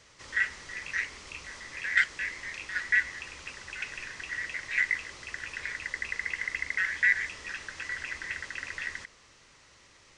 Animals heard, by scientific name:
Boana bischoffi, Sphaenorhynchus surdus